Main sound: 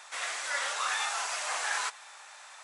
speech